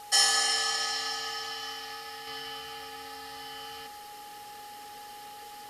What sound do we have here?
RC13inZZ-Bw~v05
A 1-shot sample taken of a 13-inch diameter Zildjian Z.Custom Bottom Hi-Hat cymbal, recorded with an MXL 603 close-mic and two Peavey electret condenser microphones in an XY pair. This cymbal makes a good ride cymbal for pitched-up drum and bass music. The files are all 200,000 samples in length, and crossfade-looped with the loop range [150,000...199,999]. Just enable looping, set the sample player's sustain parameter to 0% and use the decay and/or release parameter to fade the cymbal out to taste.
Notes for samples in this pack:
Playing style:
Bl = Bell Strike
Bw = Bow Strike
Ed = Edge Strike
cymbal, multisample, velocity